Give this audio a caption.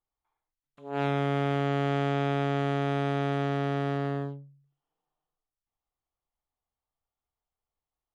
Sax Alto - C#3
Part of the Good-sounds dataset of monophonic instrumental sounds.
instrument::sax_alto
note::C#
octave::3
midi note::37
good-sounds-id::4641